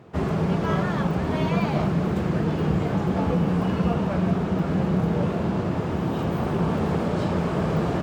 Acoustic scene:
subway station